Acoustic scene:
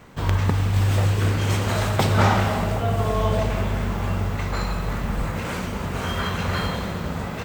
elevator